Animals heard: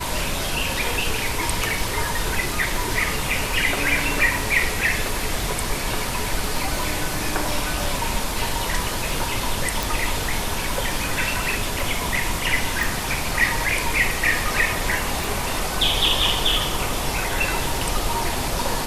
Yellow-whiskered Greenbul